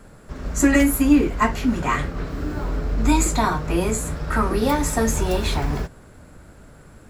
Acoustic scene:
bus